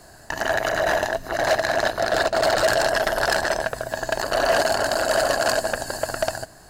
Straw Slurp
Nothing left in the drink. Recorded with a shotgun mic hooked up to a camera.
sound, foley, effect, straw, slurp